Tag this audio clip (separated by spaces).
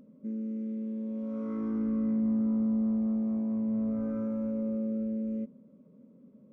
power-station electricity high-voltage alien sci-fi machine flange